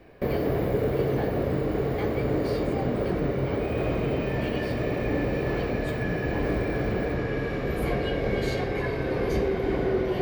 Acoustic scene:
subway